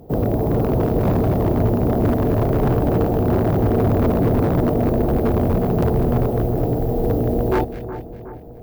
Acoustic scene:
elevator